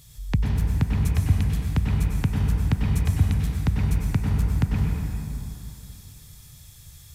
This is a minimal house loop, with a kick and a bass line.